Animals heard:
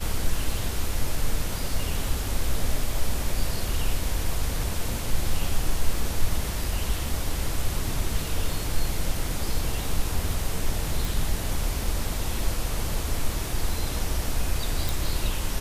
Red-eyed Vireo, Unknown